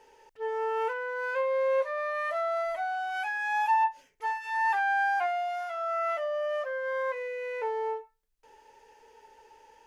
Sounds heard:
wind instrument and woodwind instrument, musical instrument, music